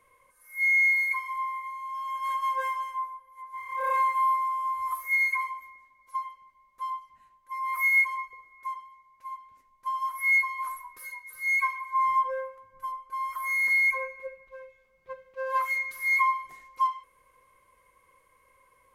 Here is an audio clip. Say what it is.
Flute Play C - 11
Recording of a Flute improvising with the note C
Flute, Instruments, Acoustic